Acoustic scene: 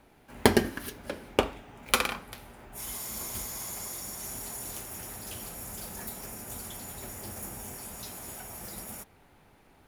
kitchen